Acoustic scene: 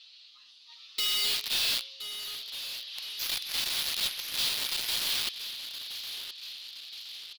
elevator